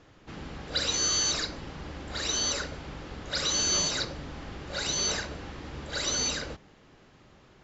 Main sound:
slide rail